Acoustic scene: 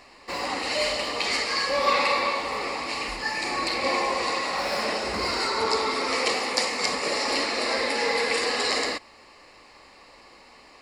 subway station